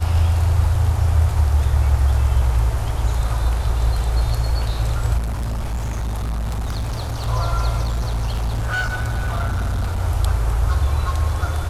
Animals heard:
Black-capped Chickadee, Canada Goose, Red-winged Blackbird, Song Sparrow, Swamp Sparrow